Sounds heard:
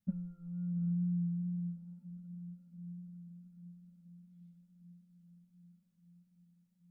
keyboard (musical), musical instrument, music